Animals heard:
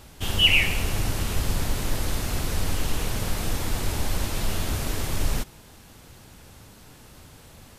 Scarlet Tanager